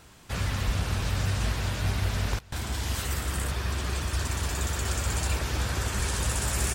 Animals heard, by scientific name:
Chorthippus biguttulus